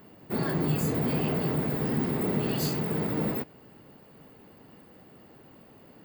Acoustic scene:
subway